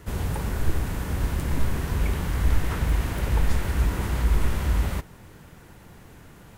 after rain wet road car passby urban ext night
Night recording of a urban environment, right after some rain. Lots of wet.
car, exterior, night, road, urban, wet